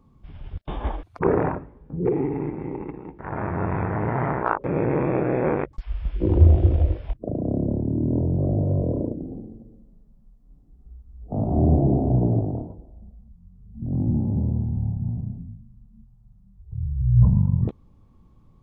My Tummy's Intensive Moans & Hunger Rumbles
My stomach waited for 126 hours now. Now it is acting like a wild monstrous beast in a cave. Oooooooooooooooooooooooough! I don't feel like myself anymore! So hungry...! Ugggggh! Ooooooooooouuuuuugh! Ohhhhh!
starvation, grumbles, growling, sound, growls, roars, roaring, starving, borborygmi, moaning, rumbles, humans, rumbling, soundeffect, moans, females, grumble, sounds, recording, stomach, hungry, growl